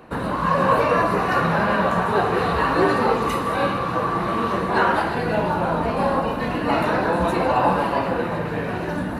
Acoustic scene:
cafe